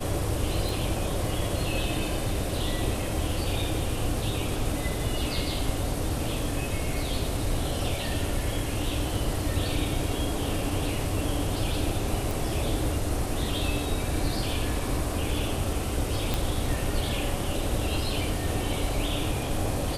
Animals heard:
Red-eyed Vireo, Wood Thrush